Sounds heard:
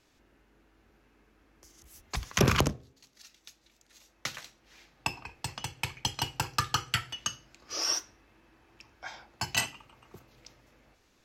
cutlery dishes